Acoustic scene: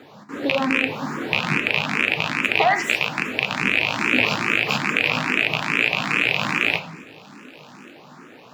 street